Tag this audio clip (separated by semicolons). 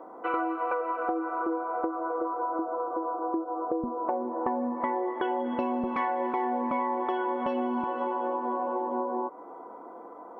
warm; euphoric; spacey; polyphonic; soft; calm; atmospheric; melodic; chillout; chillwave; far; electronica; ambience; distance; pad